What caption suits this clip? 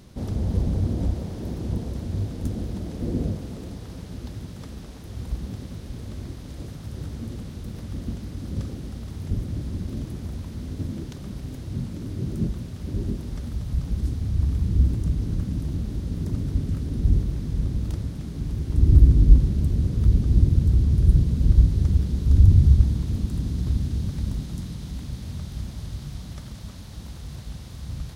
thunder rain wind cut
Summer thunderstorm, wind, and rain recorded at sunset in the woods.
chain: mic pair AKG414 -> Drawmer 1969 -> EQ EAR825 -> Manley Vary mu
it is free for listening and sound production
rain, thunder, wind